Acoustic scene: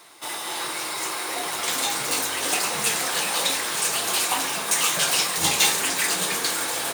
restroom